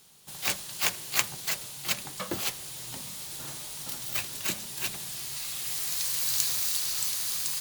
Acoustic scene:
kitchen